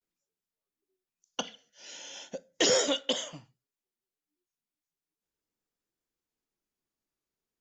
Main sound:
cough